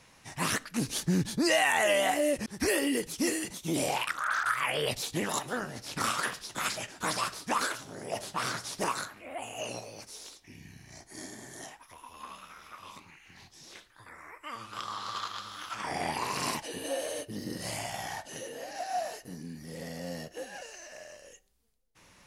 A raging infected sees humans and chases them while screaming.
Mater Morrigan Films 2018
terrifying, thrill, creepy, hunter, human-chase, nightmare, run-for-your-life, suspense, spooky, killer, terror, horror, I-Am-Leyend, 28-Days-Later, freak, World-War-Z, scary, fear, The-Last-Man-on-Earth, Left-4-Dead, monsters, persecution, infected, zombies, insane, The-Walking-Dead, sinister, Omega-Man